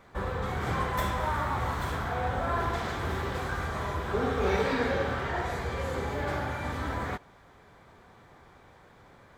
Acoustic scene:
restaurant